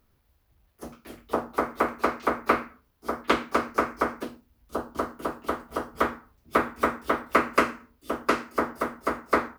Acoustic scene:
kitchen